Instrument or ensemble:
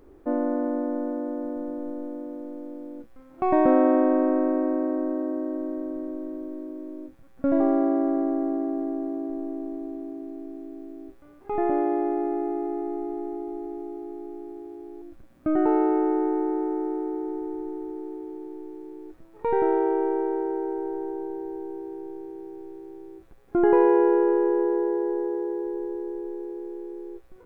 electric guitar